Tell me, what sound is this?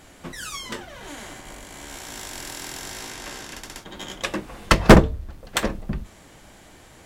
The sound of a squeaky bedroom door being opened and closed.